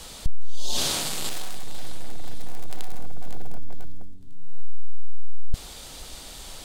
Sound reminds me of some kind enemy vanishing after being hit.
started with my voice recording. put in simpler in ableton live with some lfo and filters, played some sequence few notes down. then processed in reaper ( stretched & eq multiple times with other things in process, ReaFir were very handy)
Does not really matter but voice recorded with AKG C1000S, Focusrite Scarlet 2i4. Software: Ableton Live Lite + Reaper.
cracks, vanished, sound-effect